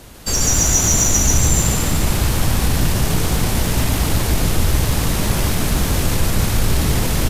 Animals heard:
Winter Wren